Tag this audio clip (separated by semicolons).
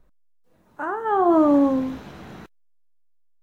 final; sonido